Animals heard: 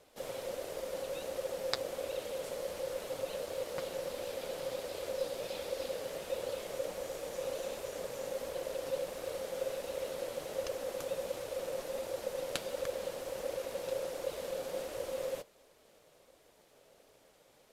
Black-and-white Warbler, Ovenbird, Red-eyed Vireo